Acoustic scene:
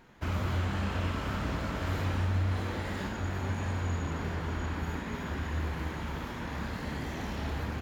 street